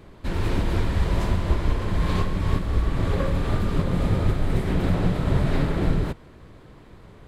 London Underground: Central line ambience
Sound of the Central Line on the London Underground 'Tube' system. Recorded with binaural microphones on the train.
departure, rail, tube, transport, platform, metro, trains, london-underground, subway, underground, headphones, binaural, announcement, field-recording, railway-station, arrival, london, railway